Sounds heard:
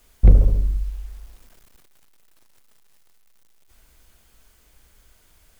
knock, slam, wood, door, domestic sounds and home sounds